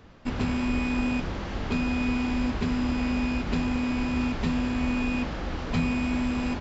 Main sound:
slide rail